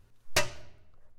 Bathroom LidOfTheToilet
lid of the toilet
flush, wc